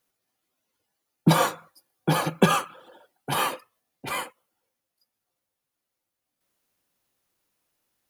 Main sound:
cough